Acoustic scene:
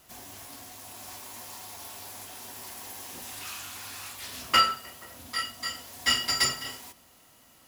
kitchen